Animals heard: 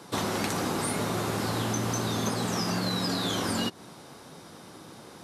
Golden-faced Tyrannulet, Rufous-collared Sparrow